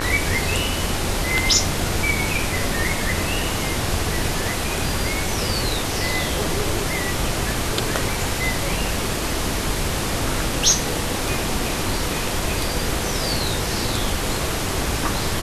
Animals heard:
Yellow-backed Oriole